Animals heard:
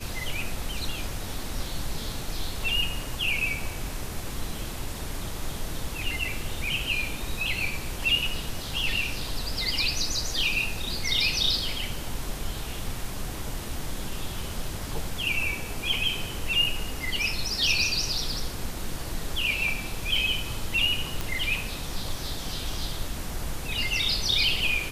American Robin, Mourning Warbler, Ovenbird, Red-eyed Vireo, Yellow-rumped Warbler